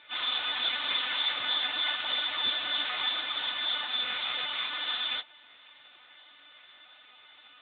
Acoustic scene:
park